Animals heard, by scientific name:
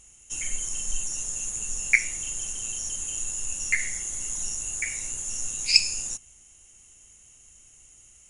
Dendropsophus minutus, Pithecopus azureus